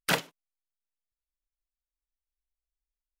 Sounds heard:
clapping, hands